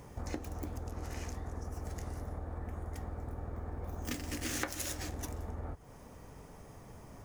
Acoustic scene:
kitchen